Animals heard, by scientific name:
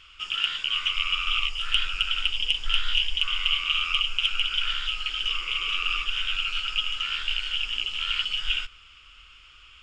Dendropsophus nahdereri, Scinax perereca, Sphaenorhynchus surdus